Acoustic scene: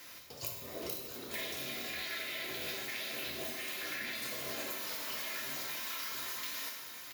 restroom